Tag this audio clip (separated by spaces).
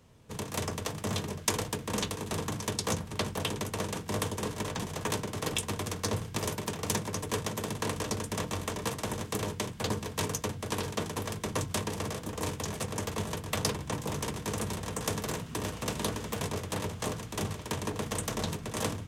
car Rain sheet-metal traffic